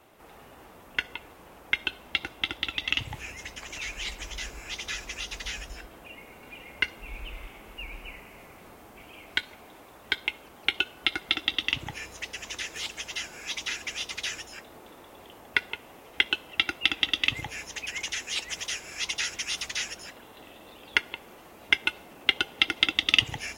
Metso, soidin, kevät / A capercaillie having a display in the spring, making sounds, flapping wings, some birds faintly in the bg
Metso soitimella, tyypillisiä soidinääniä, siipien lyöntiä. Taustalla vaimeasti rastas ja tuulen huminaa.
Paikka/Place: Suomi / Finland / Enontekiö
Aika/Date: 11.04.1994
Soidin, Tehosteet, Lintu, Field-Recording, Nature, Capercaillie, Finland, Bird, Yleisradio, Capercailzie, Spring, Metso, Display, Yle, Linnut, Finnish-Broadcasting-Company, Soundfx, Suomi, Luonto, Birds